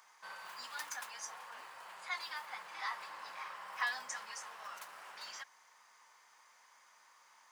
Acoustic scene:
bus